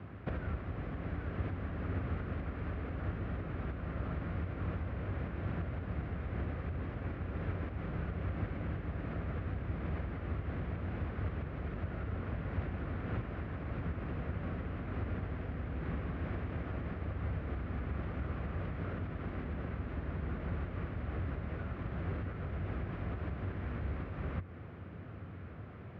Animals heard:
American Crow